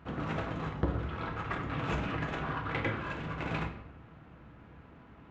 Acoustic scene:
kitchen